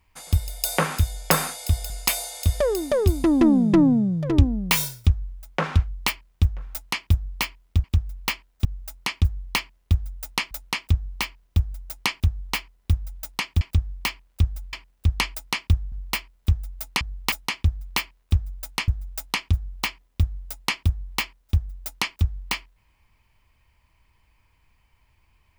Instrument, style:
drum kit, latin